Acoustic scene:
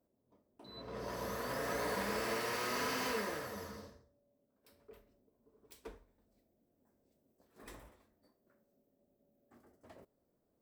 kitchen